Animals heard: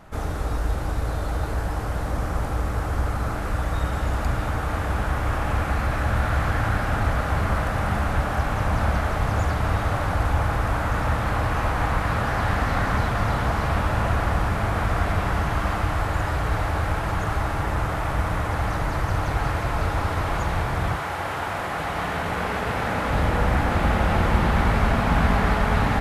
Black-capped Chickadee